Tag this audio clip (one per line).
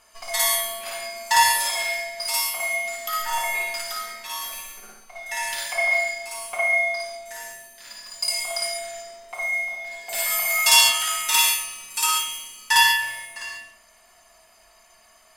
ting
chimes
windchimes
clank
clink